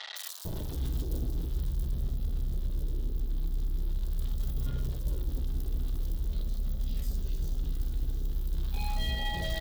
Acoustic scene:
elevator